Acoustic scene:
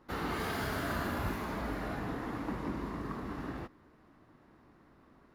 residential area